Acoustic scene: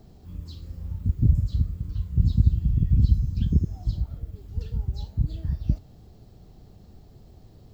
park